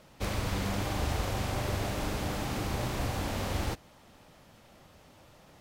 Garden in Bork 2012-06-15
A brief couple of minutes from a garden in the middle of an area with a lot of summer houses. A lot of work is going on in the background, but you have to listen very close to hear it. The birds in the foreground are having a good time though.
Recorded with a Zoom H2
background, garden, working, birds, bird, relaxed, saw, work, background-noise, relax, atmosphere, countryside